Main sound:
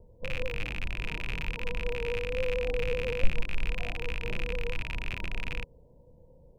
mosquito